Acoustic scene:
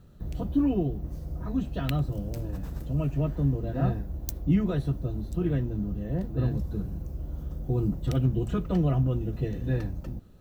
car